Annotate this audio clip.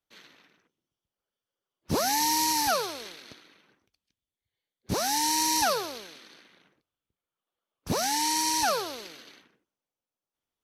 Hempstead Ata Hemel st24le straight die grinder started four times.